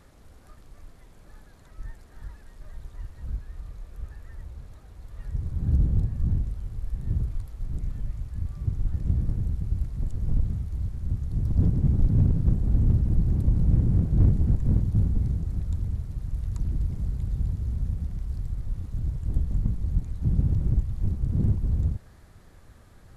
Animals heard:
Canada Goose